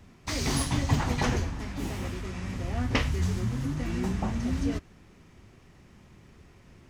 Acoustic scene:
bus